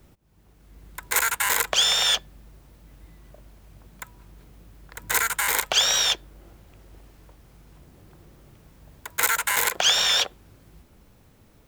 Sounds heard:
camera, mechanisms